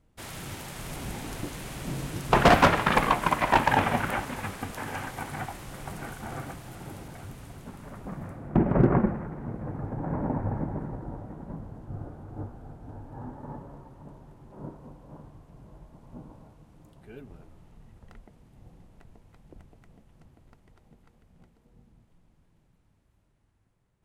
20160713 thunder storm
Wait for it, at 17 seconds there's a doozy of a clap. Stay for the rain.